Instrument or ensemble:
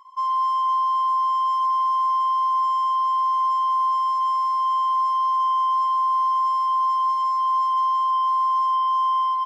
baroque soprano recorder